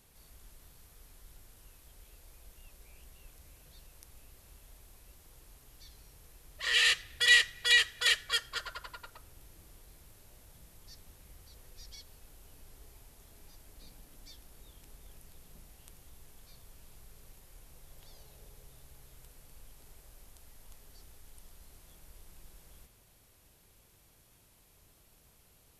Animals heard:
Erckel's Francolin, Hawaii Amakihi, Red-billed Leiothrix